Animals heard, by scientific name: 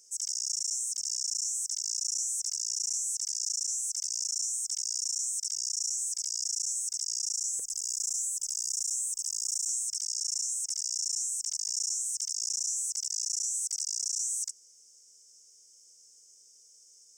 Amphipsalta zelandica